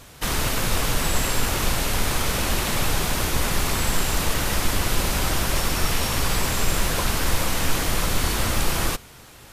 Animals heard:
Black-throated Green Warbler, Cedar Waxwing